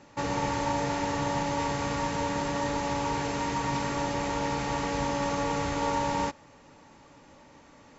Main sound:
fan